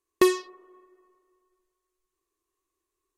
moog minitaur lead roland space echo